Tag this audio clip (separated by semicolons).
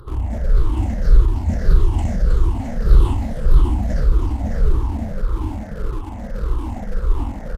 street; city; bus; road; truck; master; van; engine; vehicle; cabin; diesel; automobile; interior; drive; bad; renault